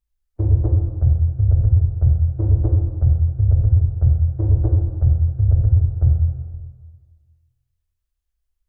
cw-120bpm-e-Bass
this is the bass hook of one of my tracks. (called 'counterworld')
recording of the moog minitaur is done with a motu audio interface and ableton live sequencer software.